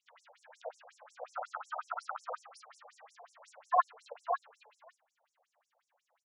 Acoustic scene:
crowded indoor